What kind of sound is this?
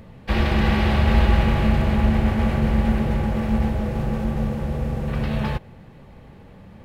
8tr Tape Sounds.
scientific, pluralistic, tape, futuristic, artistic, magical